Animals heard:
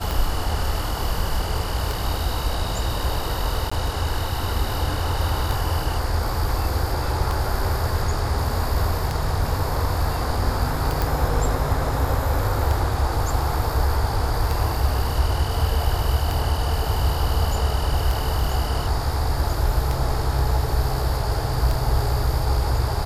Black-capped Chickadee